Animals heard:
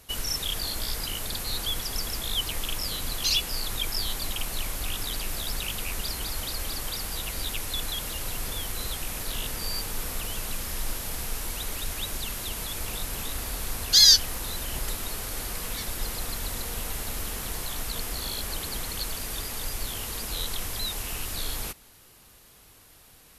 Eurasian Skylark, Hawaii Amakihi